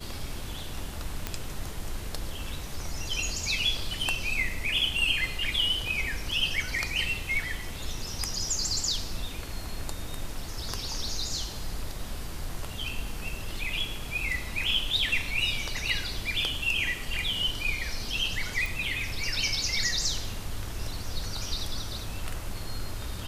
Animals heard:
Black-capped Chickadee, Chestnut-sided Warbler, Common Yellowthroat, Hermit Thrush, Red-eyed Vireo, Rose-breasted Grosbeak